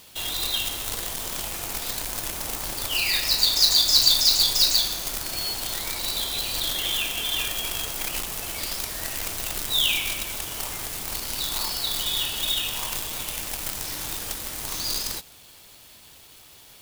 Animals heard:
Ovenbird, Rose-breasted Grosbeak, Veery, White-throated Sparrow